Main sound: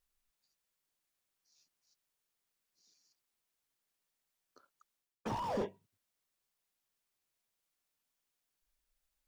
cough